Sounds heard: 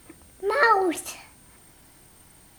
child speech and kid speaking, speech, human voice